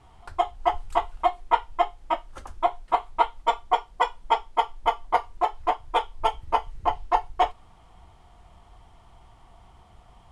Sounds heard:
chicken and rooster, fowl, livestock and farm animals and working animals, animal